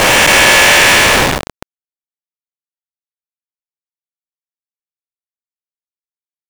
Jar breaking
A jar breaks.
break, jar, jar-breaking